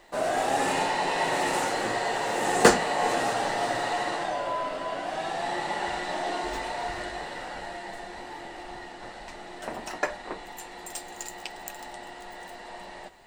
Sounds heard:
keychain, vacuum cleaner